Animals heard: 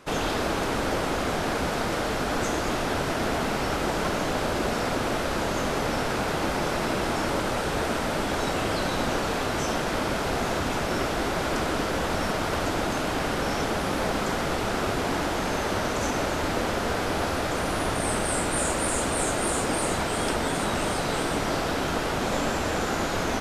White-eared Ground-Sparrow